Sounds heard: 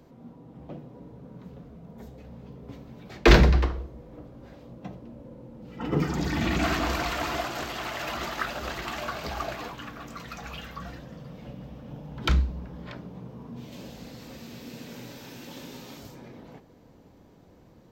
door open close, footsteps, running water, toilet flushing